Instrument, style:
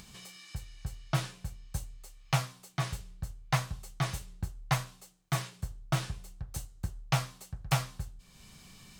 drum kit, rock